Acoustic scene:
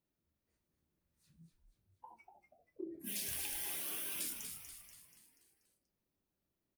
restroom